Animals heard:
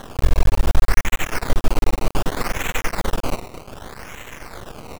Hawaii Amakihi